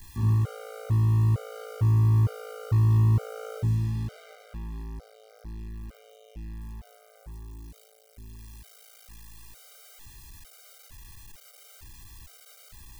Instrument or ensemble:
contrabass